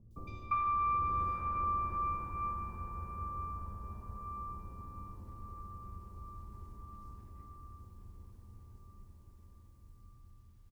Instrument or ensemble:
grand piano